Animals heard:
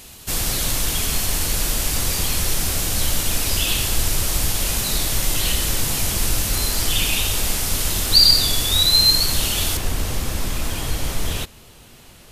Eastern Wood pewee, Red-eyed Vireo